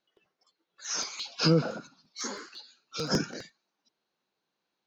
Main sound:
sigh